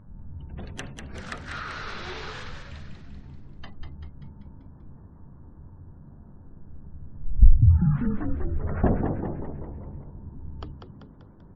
door open close suction air tight
recorded with zoom h4n. door opening and closing to outside. suction/air tight motion